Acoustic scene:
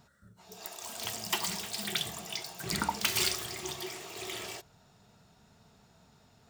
restroom